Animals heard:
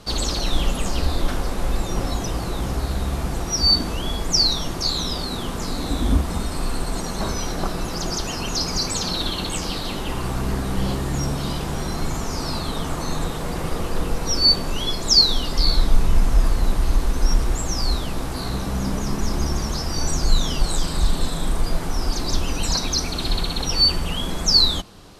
Rufous-collared Sparrow, Yellow-faced Grassquit